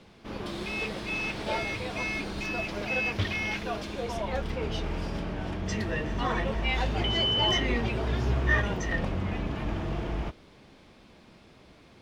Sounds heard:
bus, motor vehicle (road), vehicle